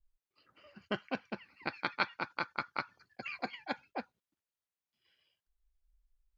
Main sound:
laughter